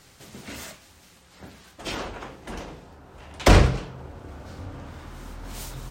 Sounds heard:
footsteps, window open close